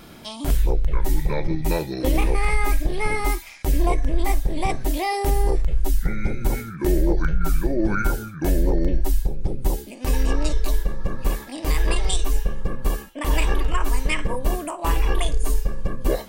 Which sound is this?
Muku Hulu Tala
The boys were on one last night. You can say what you will about Garden Gnomes but every once in a while the produce something like this.
150, BPM, funny, hulu, human, muku, Native, percussion, primal, savage, song, stupid, tala, tribal, vocal